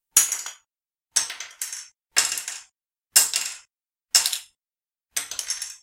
LEGO Brick falling (Distance)
Multiple recordings of a LEGO Brick falling on a flat surface.
brick, fall, falling, lego